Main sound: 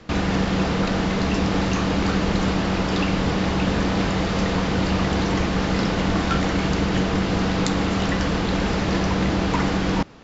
pump